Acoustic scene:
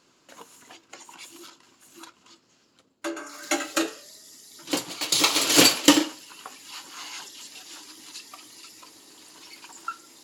kitchen